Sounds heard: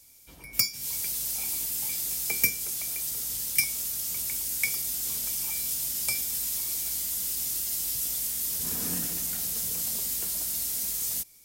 cutlery dishes, running water, wardrobe drawer open close